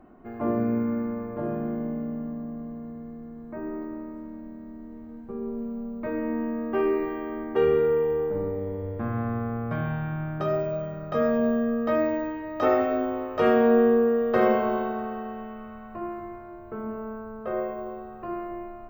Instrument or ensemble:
solo piano